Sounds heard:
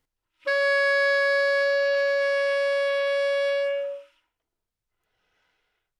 wind instrument and woodwind instrument, musical instrument, music